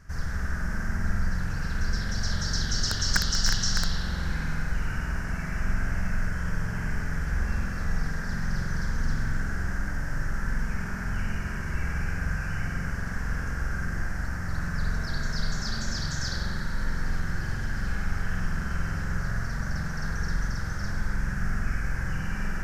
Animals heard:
American Robin, Ovenbird, Scarlet Tanager